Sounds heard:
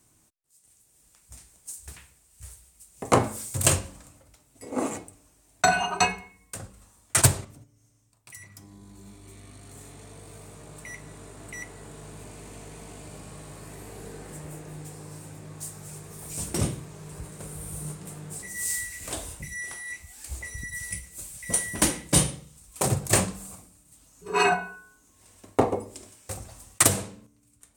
cutlery dishes, footsteps, microwave